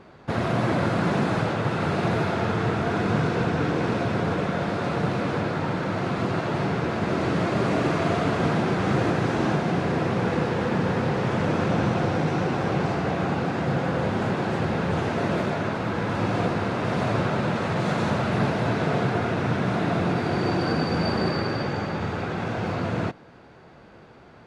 Sounds in an in-door go kart racing place.
Recorded with iPodTouch 4G. Edited with Audacity.
go-kart, slide, engine, racing, motor, automobile, tyres, tires, berlin, driving, vehicle, engines, vehicles, squeak, motors, kart, drive, race, tire, gokart, skid, fun, squeaking, skidding, go-cart